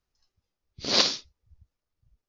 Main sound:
sniff